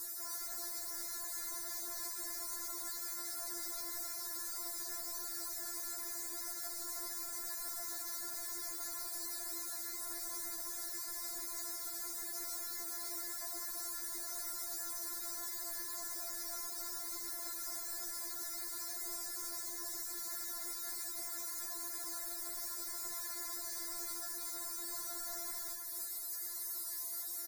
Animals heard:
American Robin, Black-capped Chickadee, Black-throated Green Warbler, Blue Jay, Common Yellowthroat, Eastern Wood pewee, Ovenbird, Red Squirrel, Red-eyed Vireo